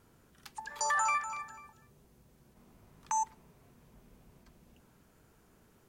Camcorder Beeps
Foley recording of a Sony Camcorder's start-up and recording tones / Sony PXW-X70, or any Sony Hard-Drive camcorder, Post-2009
sfx, video-camera, tone, recorder, startup, camcorder, foley, sony, bootup, electric, sound